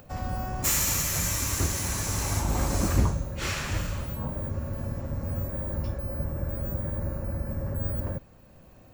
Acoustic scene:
bus